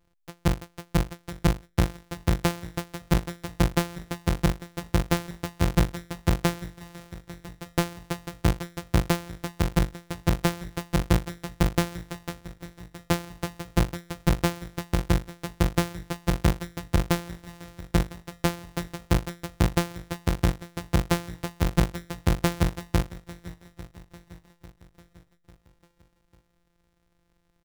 drums beat 2
It was created in Addictive Drums 2 with some changing in kick and snare. Also i have added some filters and EQ. Beat is in -6dB with a tempo 90 bpm.
Osnabrück,Deutschland
drum-loop, groovy, perc